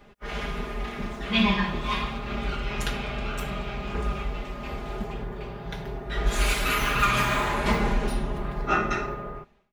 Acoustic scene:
elevator